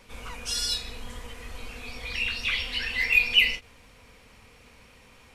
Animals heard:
Hawaii Amakihi, Red-billed Leiothrix